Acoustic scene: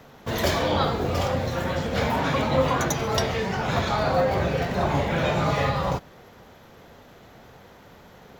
restaurant